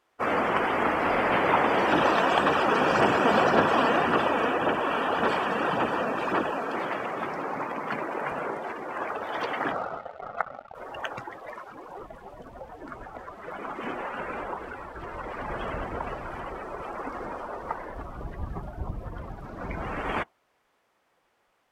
Recorded in mid summer near Southwest Harbor on Mt. Desert Island off the Maine coast with a Marantz PMD661 and an Audio Technica BP4025 stereo mic. Small waves on a rocky beach.
Maine, ocean, waves, shore, surf, field-recording, sea, coast